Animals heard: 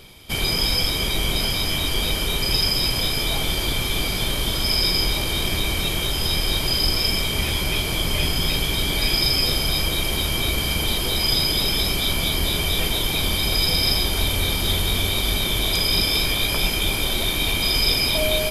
unidentified bird